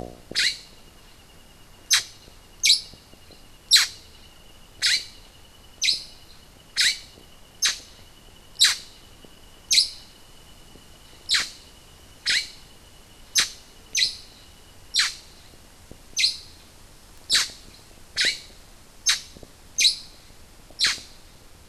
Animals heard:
Black-headed Saltator